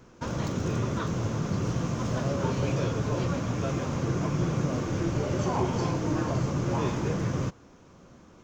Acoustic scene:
subway